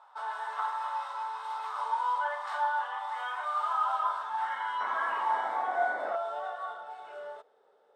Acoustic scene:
crowded indoor